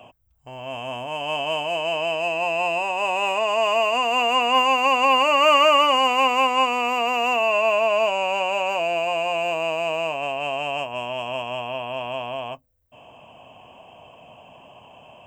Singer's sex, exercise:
male, scales